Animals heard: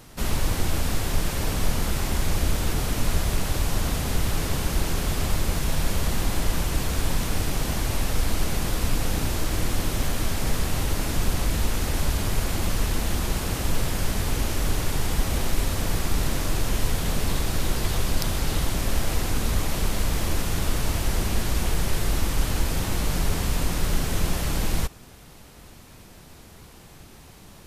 Ovenbird